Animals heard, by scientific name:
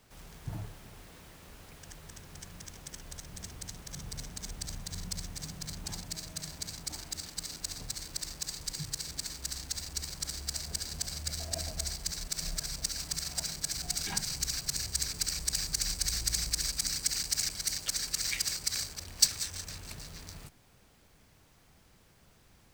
Gomphocerippus rufus